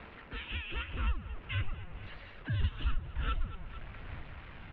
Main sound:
throat clearing